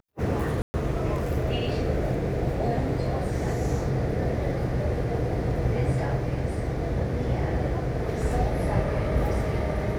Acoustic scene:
subway